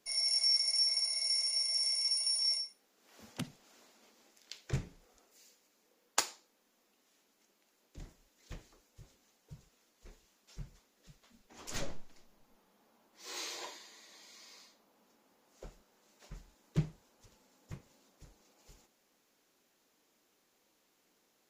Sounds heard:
door open close, footsteps, light switch, phone ringing, window open close